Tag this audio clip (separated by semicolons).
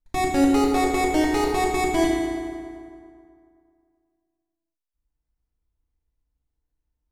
school; found; old; item; 8-bit; classic